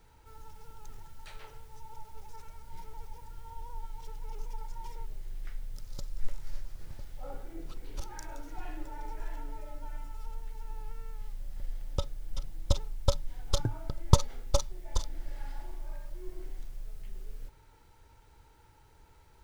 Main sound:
mosquito